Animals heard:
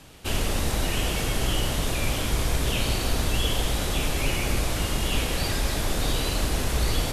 Eastern Wood-Pewee, unidentified bird